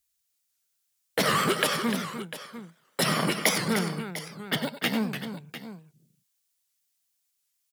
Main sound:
cough